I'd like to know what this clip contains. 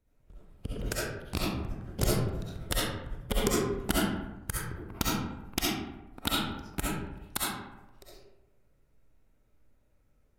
Gravado para a disciplina de Captação e Edição de Áudio do curso Rádio, TV e Internet, Universidade Anhembi Morumbi. São Paulo-SP. Brasil. Utilizado mirofone condensador. Abrindo pote de plástico, mexendo no silicone, esfregando as mãos umas nas outras, estralando o silicone.